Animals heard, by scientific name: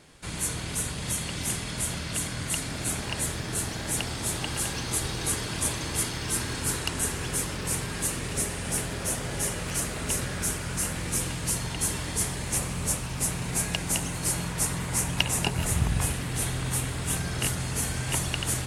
Yoyetta repetens